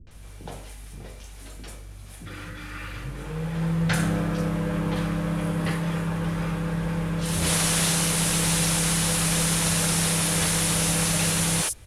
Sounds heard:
footsteps, microwave, running water